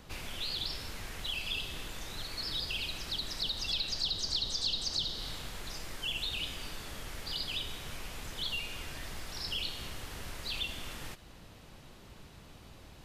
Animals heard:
Eastern Wood pewee, Ovenbird, Red-eyed Vireo